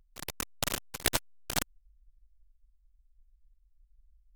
ifs-20220101-2-chaos
Noise made by interpreting an 1D fractal as an audio signal (more density = higher amplitude). Rendered via chaos game from a recurrent IFS.
chaos-game, cracking, IFS, iterated-function-system